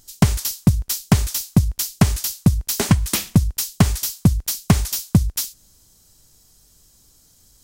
BB-HouseBeat-134BPM
Using "House" samples in Battery 2 I programmed this very basic 4 bar drum loop. (134 BPM if you haven't already seen tags / file name :)
house-beat, drums, bpm